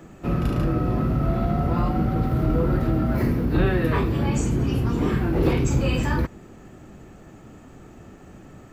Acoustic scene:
subway